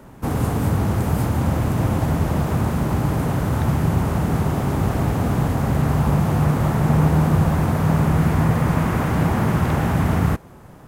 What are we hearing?
Ambience City Quiet Night Air Tone
general-noise, atmo, airtone, night, white-noise, city, ambience, tone, atmos, ambient, atmospheric, background-sound, soundscape, background, air